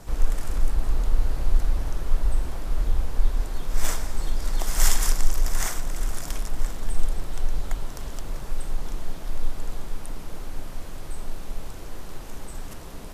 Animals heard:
Ovenbird